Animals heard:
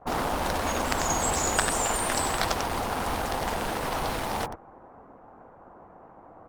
Blackburnian Warbler